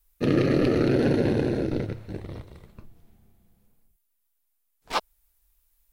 Kind of lizardy, but could be fine for something feline as well.
Recorded into Pro Tools with an Audio Technica AT 2035 through the Digidesign 003's preamps. Some time stretching and pitch shifting to get the character right as well.